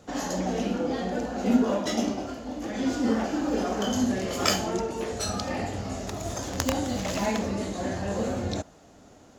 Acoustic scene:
restaurant